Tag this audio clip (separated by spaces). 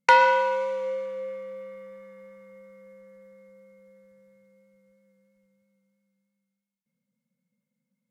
percussion bell tubular-bell